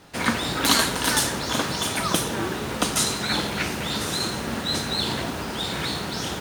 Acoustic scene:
park